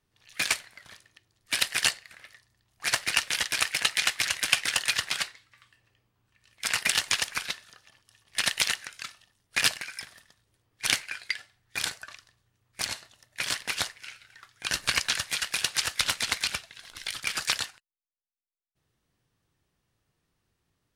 Martini Shaker
Sounds of liquid and ice being shaken in a metal cocktail shaker
liquid, shaking